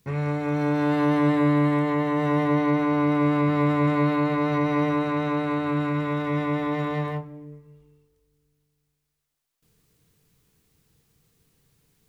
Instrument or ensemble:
cello